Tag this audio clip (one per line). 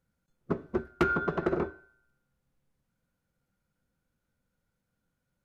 cup
mag